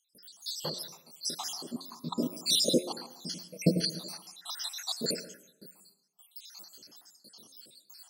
Walking on Metal Floor
Walking in Elevator